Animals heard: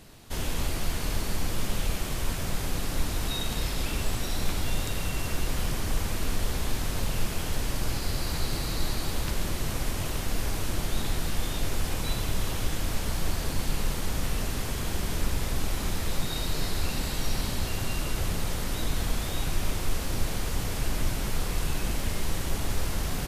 Brown Creeper, Eastern Wood pewee, Pine Warbler